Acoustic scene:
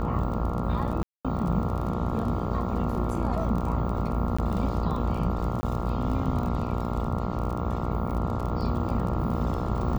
bus